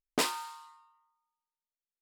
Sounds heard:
snare drum, drum, percussion, musical instrument, music